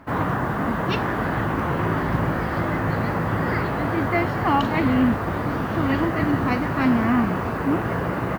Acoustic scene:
residential area